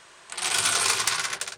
YVONNE Dominoes
The sound of dominoes falling.